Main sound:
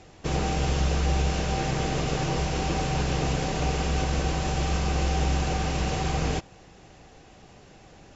fan